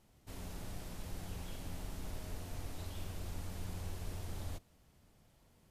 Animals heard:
Red-eyed Vireo